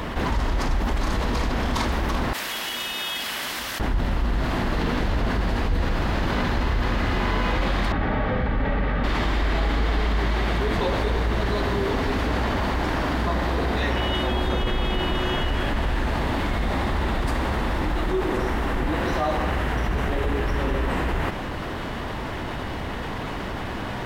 Distant traffic in the morning, Rome
Distant traffic and some voices in a small street in Rome, early morning. Recorded with a Zoom H1.
field-recording, traffic, city, noise, street